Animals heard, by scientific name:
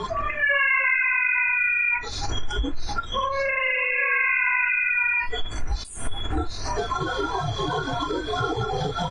Physalaemus albonotatus